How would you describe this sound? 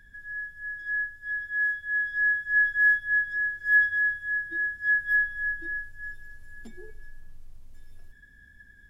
Crystal bowl Ab4 1
A slightly wet crystal bowl rubbed with my finger. Tuned in Ab4. Taça de cristal úmida esfregada com o dedo . Afinada em Ab4